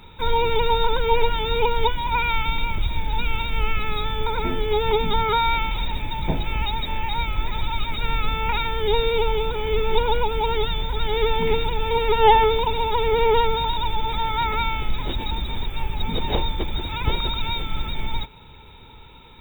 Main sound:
mosquito